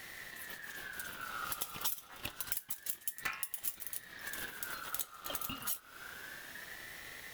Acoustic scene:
kitchen